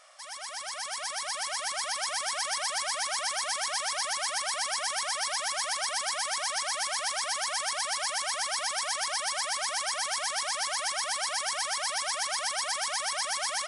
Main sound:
siren